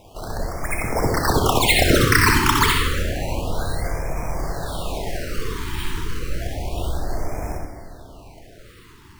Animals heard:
Ovenbird, Red-eyed Vireo, Winter Wren